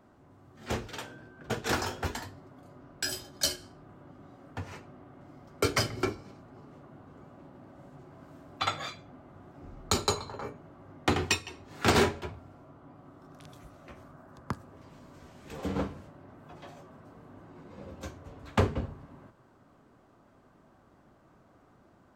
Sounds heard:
cutlery dishes, wardrobe drawer open close